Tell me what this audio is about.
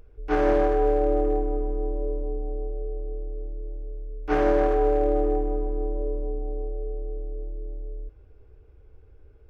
Tollbell - 10 strikes
Large bell with 10 strikes. 4 seconds between strikes; long tail.
10-bell-strikes, big-ben, large-bell, multiple-bell-strikes, ten-oclock, tollbell